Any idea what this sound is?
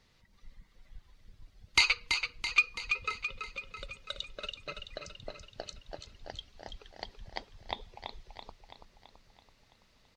weissbier-bottle opening
Weissbier - open a bottle and fill the glass
beer, beer-bottle, cap, fill, filling, glass, hiss, open, opener, plop, weissbier